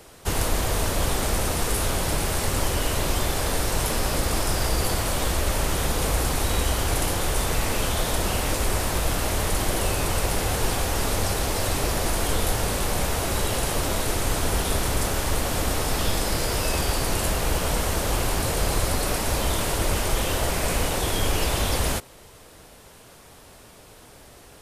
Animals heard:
Orange-crowned Warbler